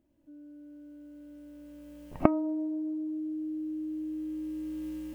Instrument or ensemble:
electric guitar